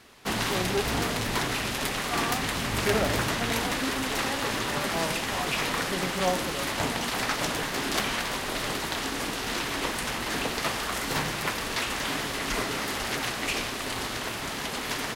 Hail storm. Recorded in Belgrade 20/6 - 2016.
Hail big as tennis balls was falling down from the sky, and made damage on cars parked on the street.
Recorded with a Zoom H1 and edited with Audacity and Reaper.